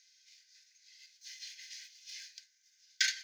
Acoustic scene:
kitchen